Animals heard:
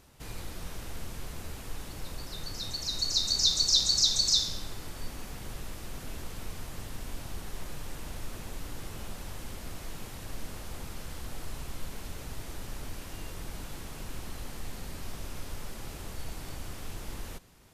Black-throated Green Warbler, Ovenbird